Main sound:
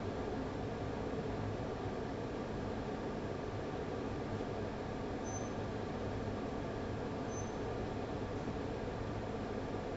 fan